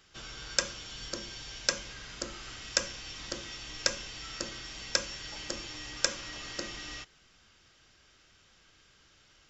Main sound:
valve